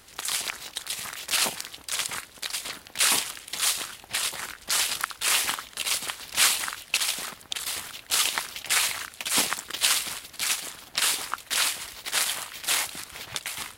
walking ambience forest autumn crunchy step walking leafes-001
walking ambience forest autumn crunchy step walking leafes leaves walk footstep crunch
ambience, autumn, crunch, crunchy, footstep, forest, leafes, leaves, step, walk, walking